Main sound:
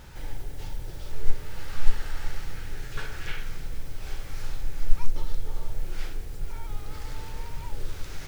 mosquito